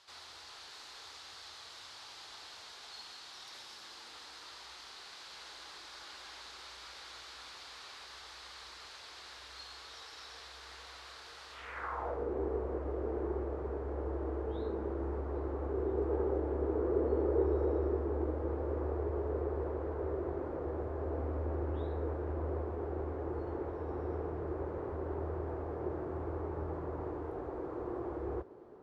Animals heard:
Eastern Towhee